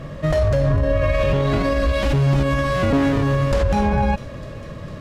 Has a kind of gentle urgency about it.
I call it a "music short" (just under a minute) not sure if there is a better way to tag, probably suitable for game sound . but do whatever you like with it!
gaming, loop, music, short, synth, synthesiser